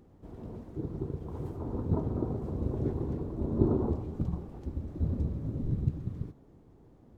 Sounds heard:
thunder, thunderstorm